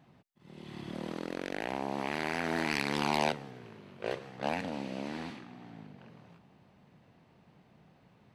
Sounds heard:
motorcycle, motor vehicle (road), vehicle